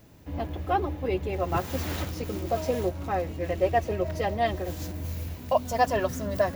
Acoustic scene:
car